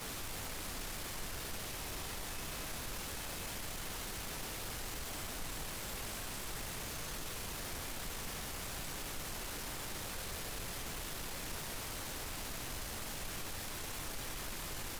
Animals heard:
Golden-crowned Kinglet, Red-breasted Nuthatch